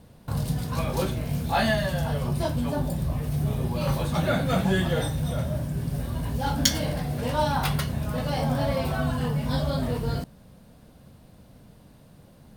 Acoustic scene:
crowded indoor